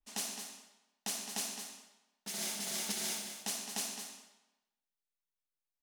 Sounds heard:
snare drum, drum, percussion, musical instrument, music